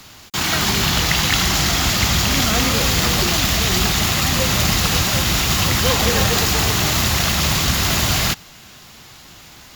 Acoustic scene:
park